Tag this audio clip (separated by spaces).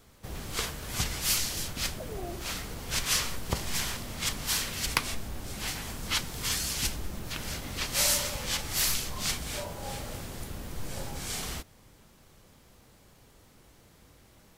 footstep footsteps steps